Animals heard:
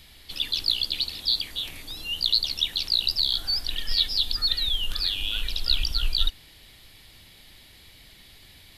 Erckel's Francolin, Eurasian Skylark